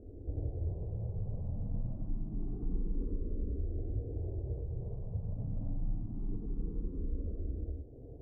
auto truck van int driving medium speed bumpy dirt road3 long
auto, truck, medium, road, bumpy, driving, speed, int, van